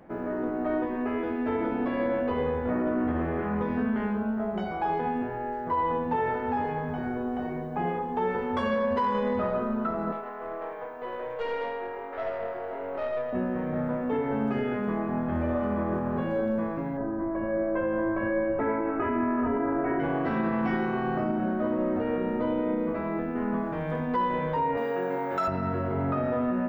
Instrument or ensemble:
solo piano